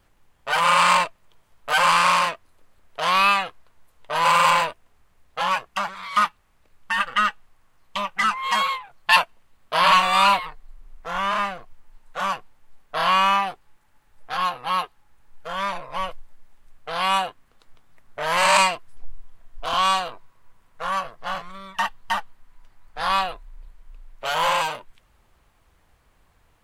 Goose, Korea, Sound
Goose, Korea